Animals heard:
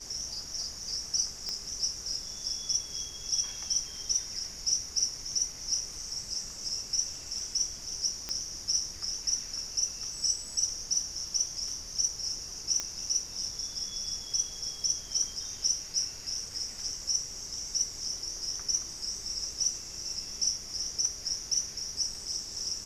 Amazonian Grosbeak, Black-faced Antthrush, Buff-breasted Wren, Spix's Guan, Thrush-like Wren